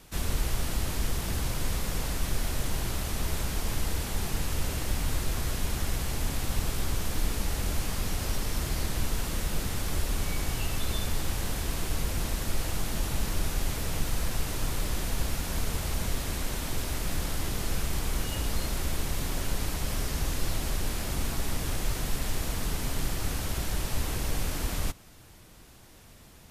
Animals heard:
Hermit Thrush, Magnolia Warbler